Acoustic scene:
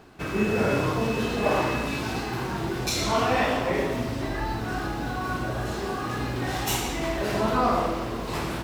cafe